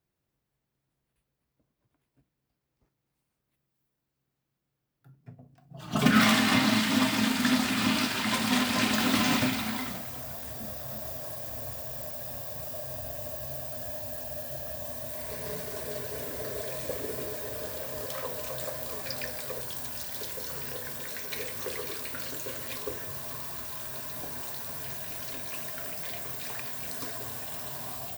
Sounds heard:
running water, toilet flushing